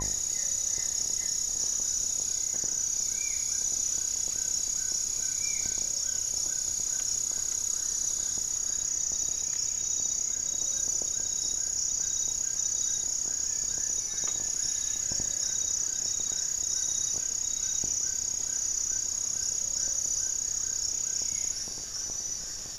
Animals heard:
Amazonian Trogon, Black-faced Antthrush, Buff-breasted Wren, Goeldi's Antbird, Gray-fronted Dove, Long-winged Antwren, Mealy Parrot, Plain-winged Antshrike, Spot-winged Antshrike, unidentified bird